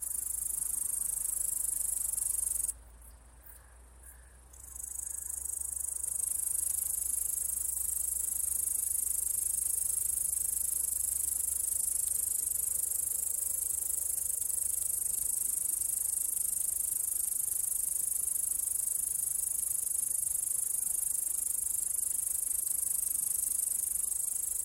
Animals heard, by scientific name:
Tettigonia cantans